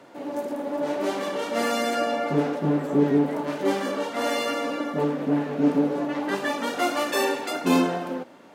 20151207 brass.fanfare.loop
Snippet of brass quintet performance edited to form a loop. Soundman OKM mics into Sony PCM M10